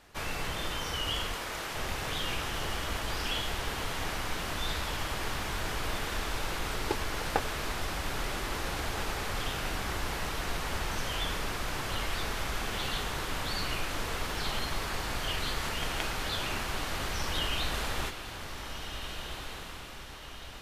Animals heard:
Hermit Thrush, Red-eyed Vireo